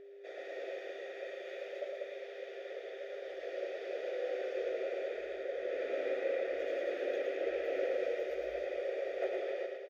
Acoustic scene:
bus